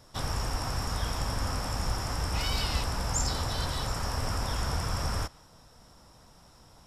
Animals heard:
Black-capped Chickadee, Gray Catbird